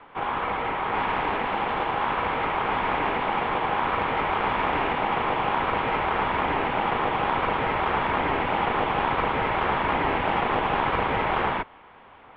Chasing monster
sounds of something paranormal chasing.